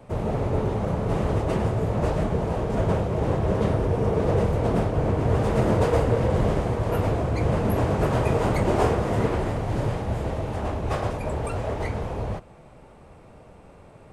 Tube-away from brixton
Travelling north on Victoria line. Quiet station announcements can be heard. Nearly empty carriage.
train, underground, tube, subway